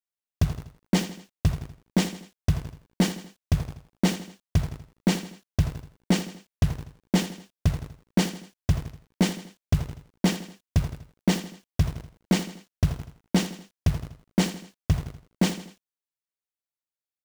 Basic hithat
Melody, Music, Hithat